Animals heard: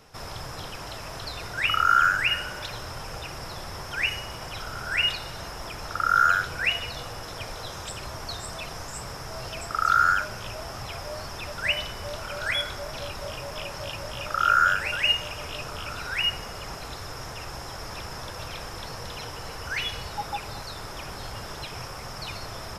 Emerald-spotted Wood-Dove, Slate-colored Boubou, Yellow-breasted Apalis